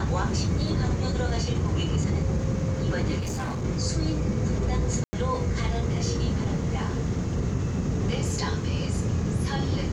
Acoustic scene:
subway